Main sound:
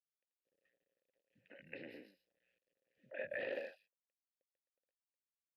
throat clearing